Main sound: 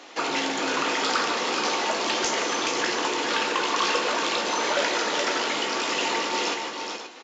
pump